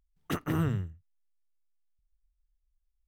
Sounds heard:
cough, respiratory sounds